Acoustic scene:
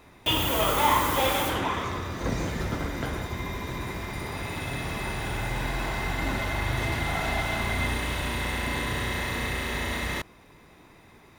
subway station